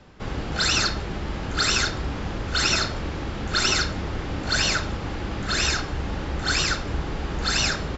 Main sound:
slide rail